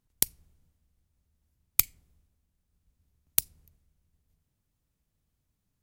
switch turn twist light switch on, off
turn, light, twist, off, switch